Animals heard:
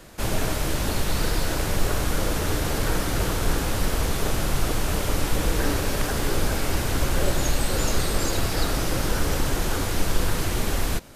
Blackburnian Warbler, Ovenbird